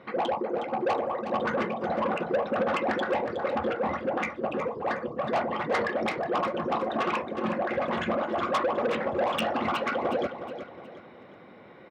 Two long bubble blowing sounds I recorded (quite obviously) in my bathtub.
pop, gurgle, bubbles, bathtub, effect, sound, water, bubble